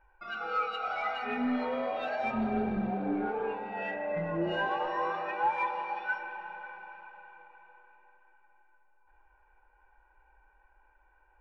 A lament from the suites for (future) cello unaccompanied, generated with a sense of regret in the soft synth Zebra.